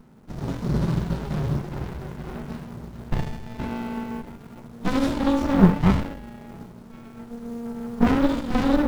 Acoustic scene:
elevator